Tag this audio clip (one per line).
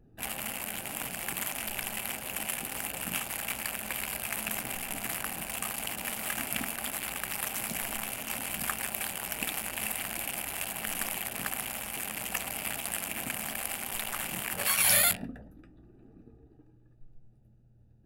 bath
bathroom
drain
faucet
sink
water